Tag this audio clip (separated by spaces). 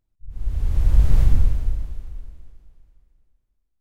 effect woosh sfx whoosh noise fx future swash space wave swosh wind wish scifi swish fly soundeffect transition swoosh